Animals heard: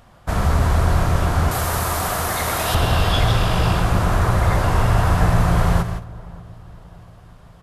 Red-winged Blackbird